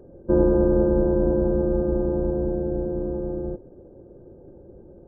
I made this by taking "Synth Lead 1", and then adding a lot of reverb to it in Audacity, thus having a lot of feedback. (I think it's feedback?)
digital, sinister, film, terrifying, drama, sci-fi, horrifying, terror, horror, suspense, thrill, scary, spooky, noise, dark, ambient, fx, soundesign, drone, electronic, haunted, creepy, fear, sound-design, weird, atmosphere, effect